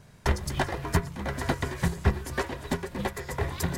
04 Hippie Hill Drumming 2 (edit)
Recorded mr. "SFindigo".
I'm just a little bit, remove distortion & EQ.
park, outdoor, drumming, drum